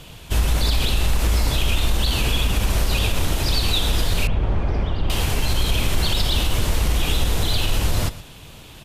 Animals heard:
Red-eyed Vireo